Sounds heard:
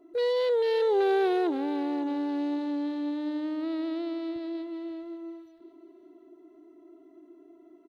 singing, human voice